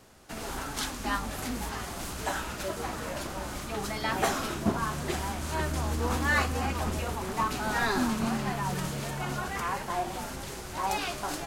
Thailand Bangkok market int covered food busy activity2 plastic bags, wet steps, voices +passing motorcycles
activity, Bangkok, busy, covered, field-recording, food, int, market, Thailand, wet